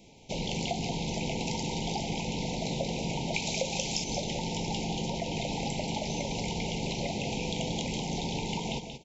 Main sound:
pump